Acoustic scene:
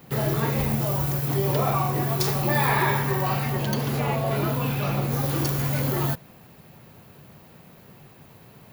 restaurant